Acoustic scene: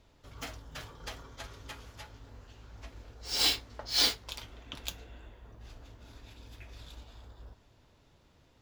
kitchen